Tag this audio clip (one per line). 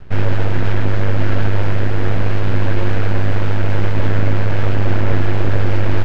cycle
machine
rinse
soap
wash
washing
washing-machine
water